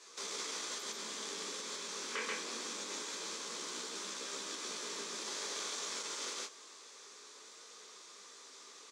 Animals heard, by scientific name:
Chorthippus mollis